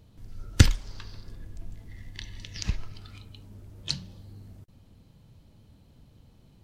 note: these samples maybe useful for horror media.
smiles to weebrian for the inspiration, the salads on me (literally)
(if this sound isn't what you're after, try another from the series)
arm, bones, break, effects, flesh, fx, horror, horror-effects, horror-fx, leg, limbs, neck, squelch, torso